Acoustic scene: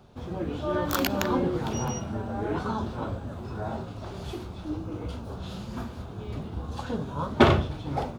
crowded indoor